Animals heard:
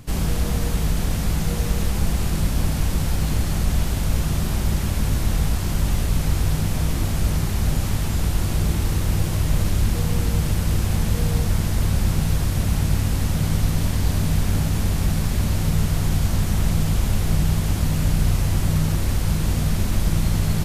Black-throated Green Warbler, Mourning Dove